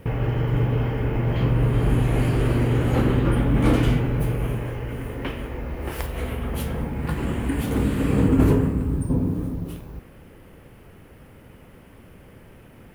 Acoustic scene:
elevator